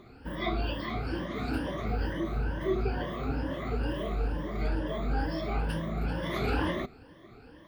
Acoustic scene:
bus